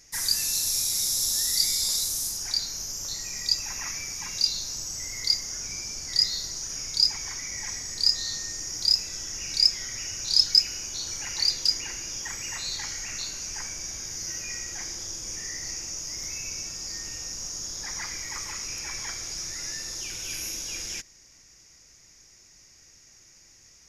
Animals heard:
Black-faced Antthrush, Buff-breasted Wren, Hauxwell's Thrush, Russet-backed Oropendola, unidentified bird